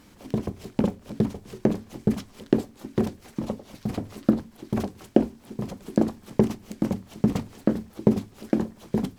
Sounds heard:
run